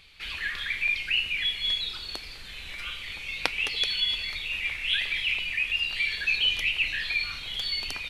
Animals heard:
Iiwi, Red-billed Leiothrix